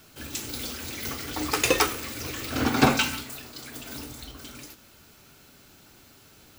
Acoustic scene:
kitchen